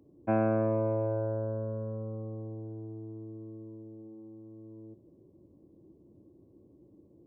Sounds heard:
acoustic guitar, guitar, plucked string instrument, musical instrument, music